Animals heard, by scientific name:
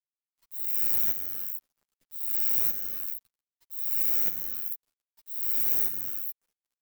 Uromenus elegans